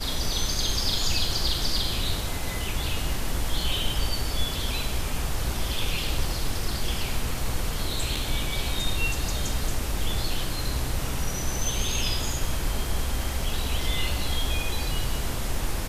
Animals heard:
Black-throated Green Warbler, Eastern Wood pewee, Hermit Thrush, Ovenbird, Red-eyed Vireo